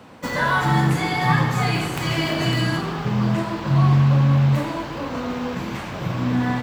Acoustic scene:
cafe